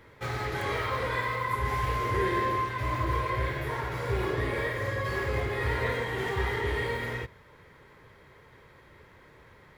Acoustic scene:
crowded indoor